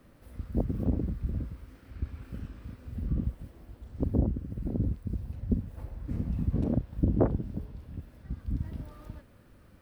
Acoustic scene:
residential area